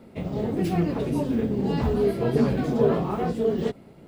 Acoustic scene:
crowded indoor